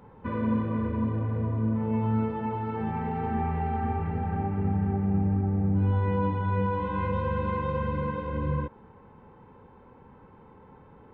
Distant zebra C
ableton, loop, zebra